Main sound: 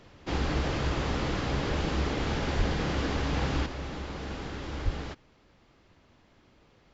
fan